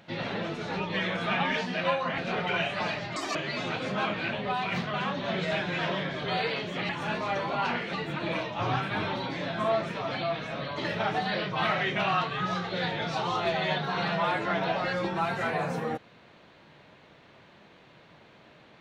noisy cambridge pub
I needed the sound of a busy pub that was noisy enough that people were shouting to each other. This was recorded in a busy Cambridge pub, UK, on a cold Saturday night in January.